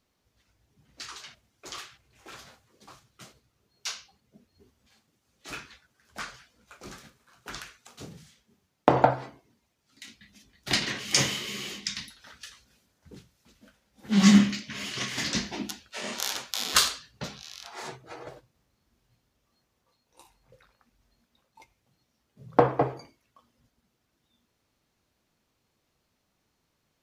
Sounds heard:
cutlery dishes, footsteps, light switch